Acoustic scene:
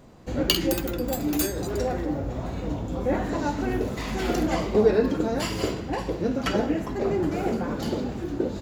restaurant